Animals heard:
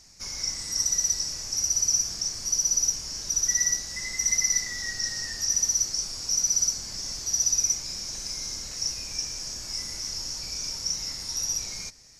Black-faced Antthrush, Hauxwell's Thrush, Thrush-like Wren